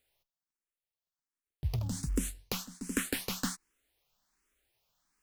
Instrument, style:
drum kit, funk